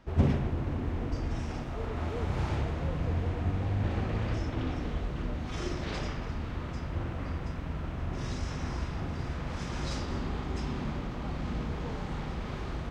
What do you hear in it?
Construction Site Sound - Take 3
atmospheric, loud, general-noise, atmosphere, background, ambience, atmos, construction, rumble, white-noise, ambient, soundscape, site, atmo, background-sound, ambiance